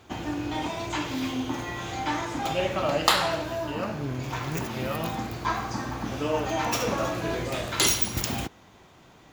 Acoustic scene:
cafe